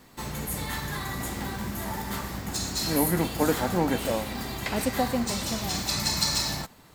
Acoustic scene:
restaurant